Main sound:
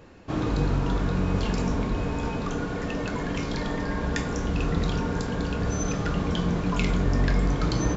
pump